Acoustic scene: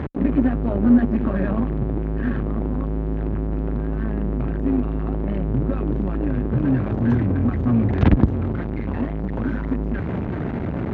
car